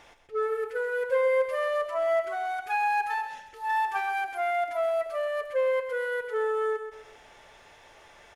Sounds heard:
wind instrument and woodwind instrument, musical instrument, music